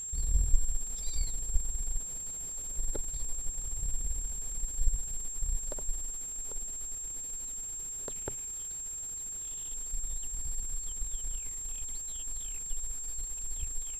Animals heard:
Eurasian Skylark, Hawaii Amakihi